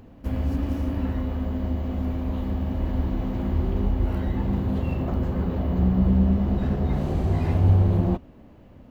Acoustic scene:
bus